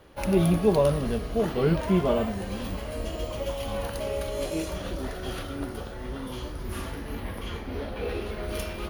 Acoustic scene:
crowded indoor